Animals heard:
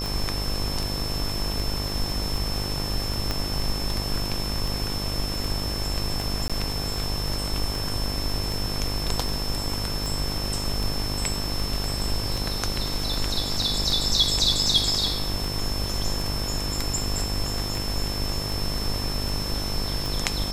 Black-throated Green Warbler, Eastern Chipmunk, Ovenbird